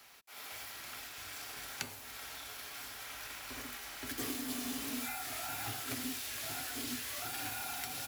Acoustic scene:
kitchen